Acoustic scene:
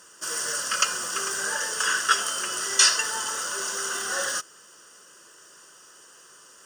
restaurant